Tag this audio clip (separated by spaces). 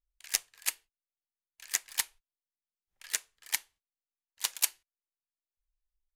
load cock action mossberg-12-gauge gun mossberg 12-gauge weapon rifle reload shotgun pump-action mossberg-12-bore